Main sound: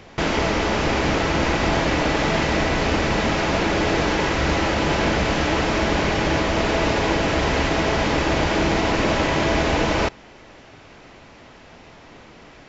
fan